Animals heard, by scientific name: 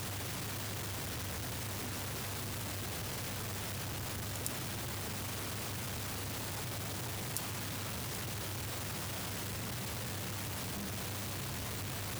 Canariola emarginata